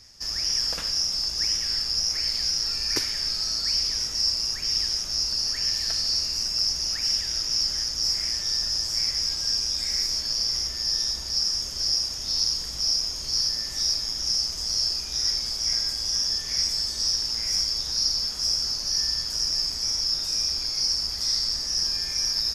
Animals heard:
Gray Antbird, Hauxwell's Thrush, Little Tinamou, Screaming Piha, Western Striolated-Puffbird